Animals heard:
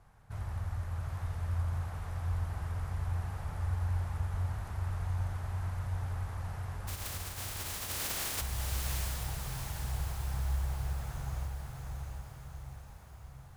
Blue-winged Warbler